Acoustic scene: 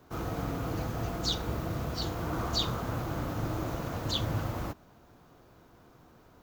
park